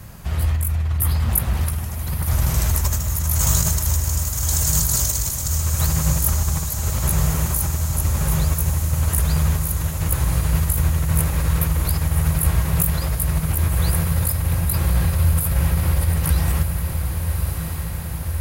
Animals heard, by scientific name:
Chorthippus biguttulus